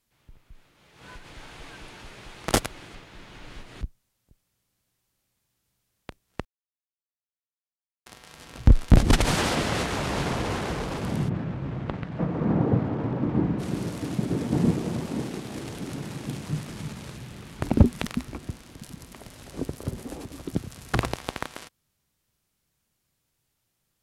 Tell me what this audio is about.
Thunder - bad microphone
Bad microphone connection - pops - buzzes and generally loud noise. This is more a bad microphone connection than a recording of thunder. Its what happens when you are in the right place at the right time, but your equipment refuses to cooperate.
1:19 - Recorded Spring of 1989 - Danbury CT - EV635 to Tascam Portastudio.
buzz, effect, field-recording, noise, soundeffect, thunder, thunderstorm